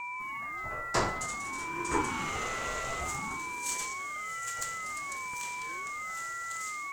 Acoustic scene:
elevator